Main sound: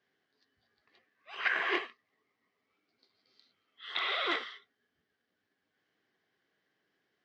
sniff